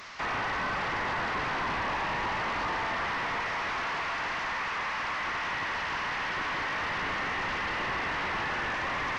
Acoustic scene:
street